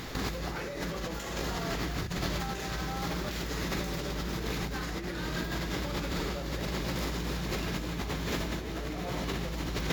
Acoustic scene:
cafe